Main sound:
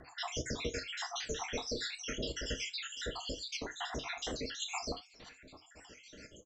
fan